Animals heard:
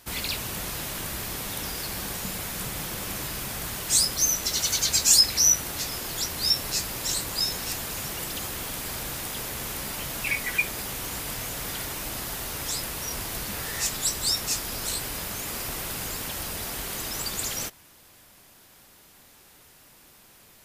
African Gray Flycatcher, Common Bulbul